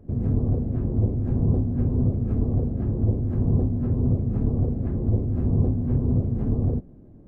Spooky dungeon machine 1(4lrs)
The sound of a muffled creepy dungeon machine. You can imagine hearing it through a small window in the masonry. Enjoy it. If it does not bother you, share links to your work where this sound was used.
Note: audio quality is always better when downloaded.